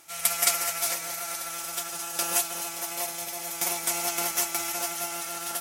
Some bumblebees catch in a glasbox and record the bumble sound inside with a (Panasonic) Ramsa S3 Microphone
BUMBLEBEE, FLY, BEES, BEE